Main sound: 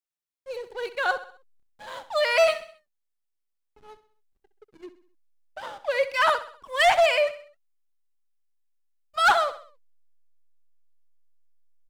crying